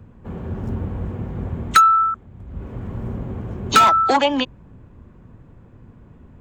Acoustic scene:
car